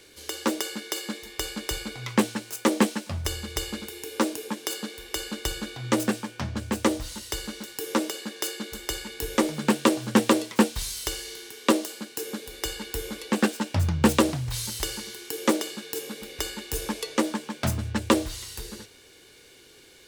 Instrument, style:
drum kit, afrocuban